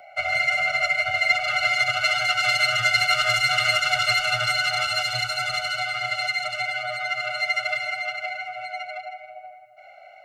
stereo feedback drone for cinematic use
illbient, fx, synth, texture, movie, scary, sci-fi, horror, suspence, ambient, suspense, drama, film, filter, synthesizer, pad, fear, effect, monster, drone, soundesign, soundtrack, feedback, alien, terror, spooky, dark, bakground, ambience, creepy